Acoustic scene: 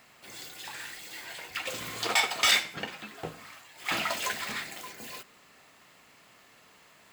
kitchen